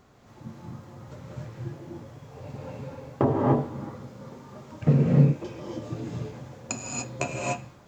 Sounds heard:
cutlery dishes